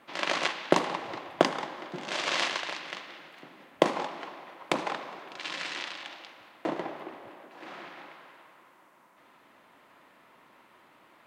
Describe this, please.
Halloween firework captured from circular courtyard, bass roll off applied.
fire-crackers, bullet, bomb, boom, fireworks, woosh, fire-works, firecrackers, halloween